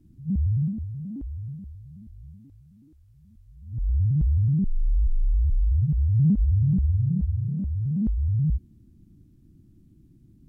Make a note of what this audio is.
A Whole-Tone scale midi sequence via CV played by all 3 oscillators of the Arp 2600 with the filter manipulated by hand. The Pulse width of osc. 2 is controlled via an external LFO on triangle wave. The mono output fed directly to Line amp in AMEK CIB, slightly compressed and straight into Digidesign mBox